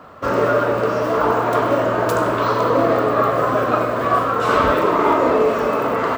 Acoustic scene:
subway station